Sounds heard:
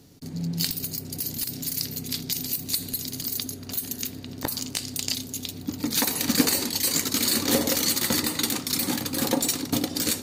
cutlery dishes, keychain